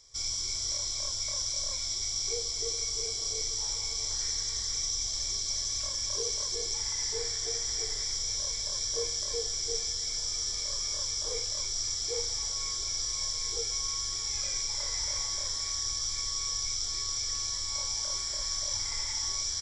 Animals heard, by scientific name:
Boana albopunctata, Boana lundii, Physalaemus marmoratus